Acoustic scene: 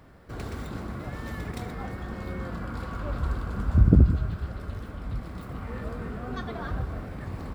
park